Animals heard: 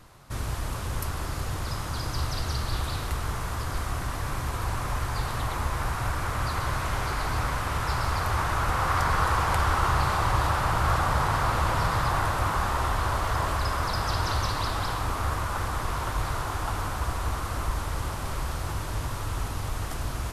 American Goldfinch, Northern Waterthrush